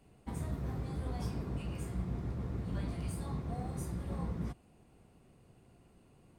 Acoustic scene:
subway